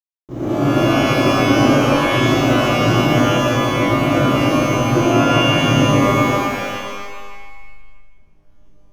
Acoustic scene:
subway